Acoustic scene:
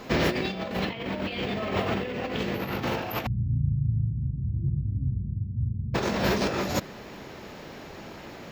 cafe